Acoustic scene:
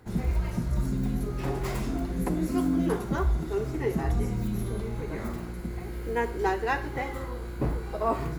restaurant